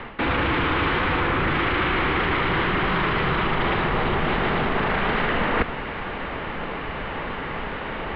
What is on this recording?
Police helicopter and a dozen cop cars, including a K-9 unit searching the hood, recorded with DS-40 and edited in Wavosaur. From a closer perspective after chopper patrol pattern moves south.